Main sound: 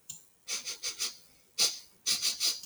sniff